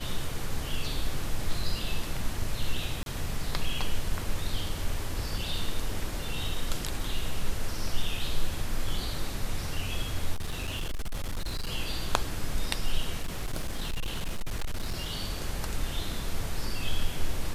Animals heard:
Red-eyed Vireo